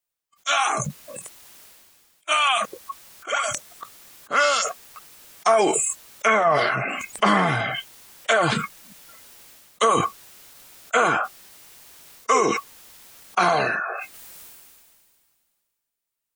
Some sounds of hurt. Recorded on a phone